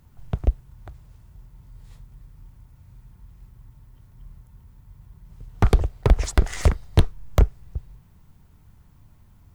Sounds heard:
walk and footsteps